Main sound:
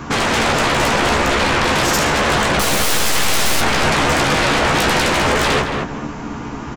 pump